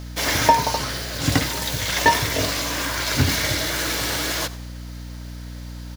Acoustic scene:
kitchen